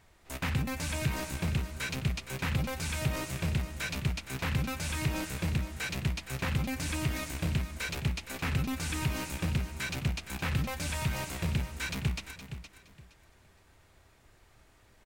Music loop 120 bpm. Beat, bass and synth. Can be used for techno music.
Loops, Techno